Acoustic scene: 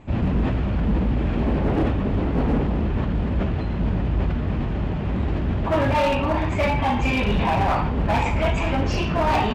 subway